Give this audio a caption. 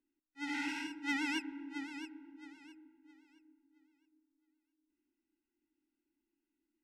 dub siren 5 1
A ghostly effect, sounds very familiar but i cant recall exactly where ive heard a sound like this before... ?